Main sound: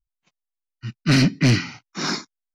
throat clearing